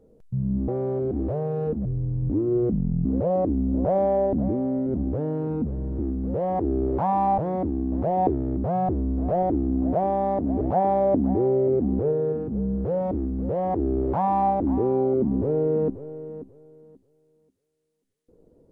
digibass loop 140bpm
ambient, bass, bass-loop, bassloop, techno